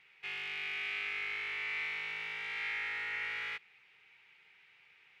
stereo resonant riser
fx, sfx, sound-design, Psy, effect, noise, digital, psytrance, synthesis, psychedelic, synth, sci-fi